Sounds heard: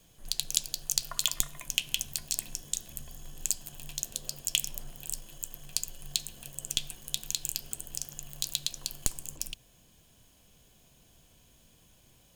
sink (filling or washing), domestic sounds and home sounds